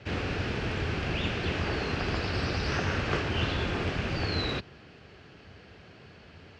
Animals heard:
Black-throated Blue Warbler, Blue-headed Vireo